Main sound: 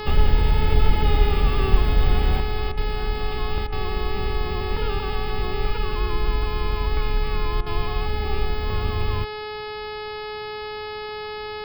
mosquito